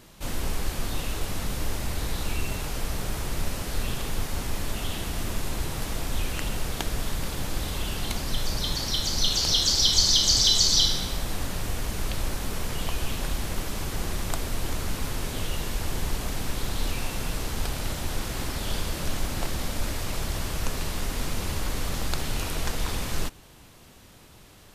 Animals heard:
Ovenbird, Red-eyed Vireo